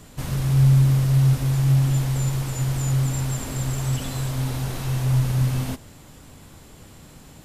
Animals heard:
Golden-crowned Kinglet, Mountain Chickadee, Red-breasted Nuthatch, Western Tanager